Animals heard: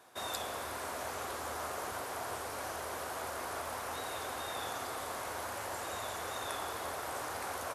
Blue Jay